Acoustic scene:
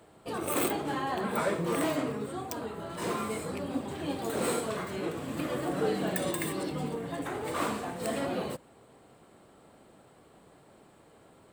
restaurant